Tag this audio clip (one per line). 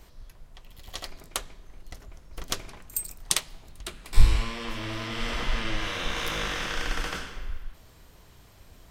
door
home
keys